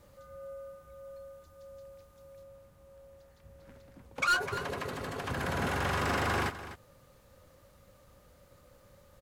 160903 Golf Bell Golspie
Bell rings twice, then golf-buggy starts and drives some meters to the next green. The bell hangs on the beautiful golfcours of Golspie in northern Scotland leaving the sixth green to signalize the next flight to proceed.
bells, field-recording, ships-bells, sports